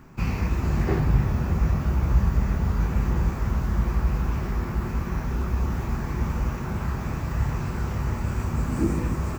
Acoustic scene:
elevator